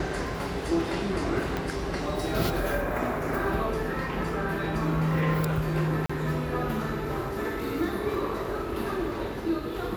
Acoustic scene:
subway station